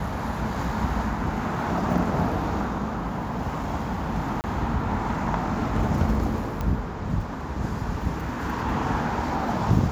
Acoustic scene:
street